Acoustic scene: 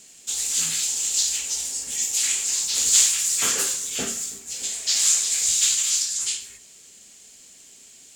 restroom